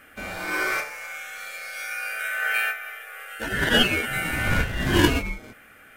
Bells echoing in the dark recesses of a sticky ear cavern.